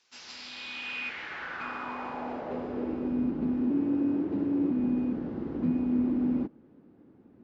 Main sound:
slide rail